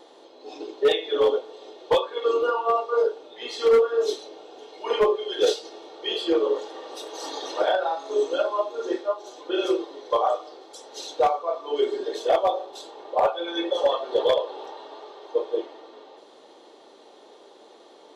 01 Installation Raval
Ambient sound of Carrer L'hospital in El Raval in the centre of Barcelona
catalunya, people, raval, barcelona, spain, el